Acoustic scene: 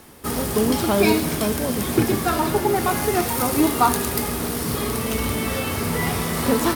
restaurant